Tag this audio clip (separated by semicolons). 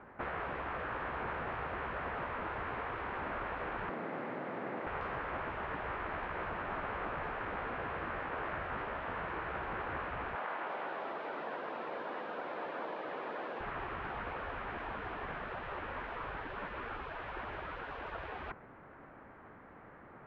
splatter; field-recording; thunder; water; stereo; wet; atmosphere; drops; weather; rain